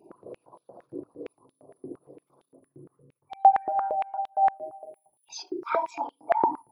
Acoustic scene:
elevator